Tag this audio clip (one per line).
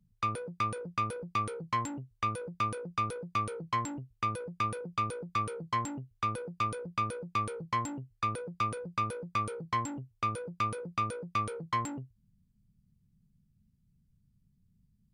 Analog
Modular
Synth
W0